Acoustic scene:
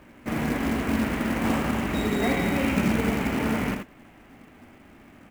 subway station